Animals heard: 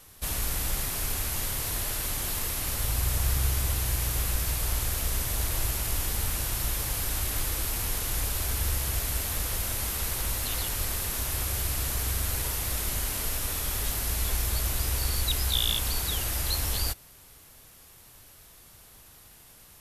Eurasian Skylark